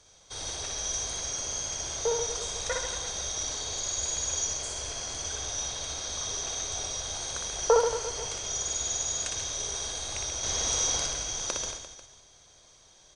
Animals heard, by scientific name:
Boana faber